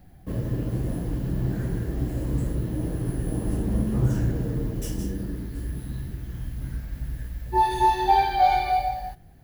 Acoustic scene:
elevator